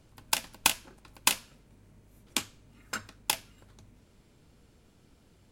Barista taking the shots from the coffee grinder.
Microphone: Zoom H4N Pro in XY 90° set-up.